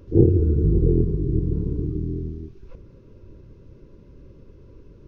Created entirely in cool edit in response to friendly dragon post using my voice a cat and some processing.
voice, animal, dragon, cat, processed